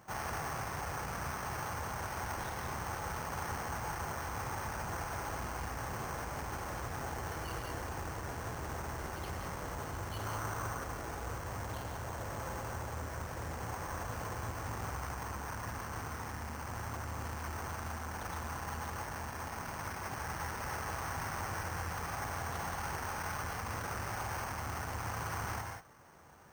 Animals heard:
Common Yellowthroat, Eastern Towhee, unidentified bird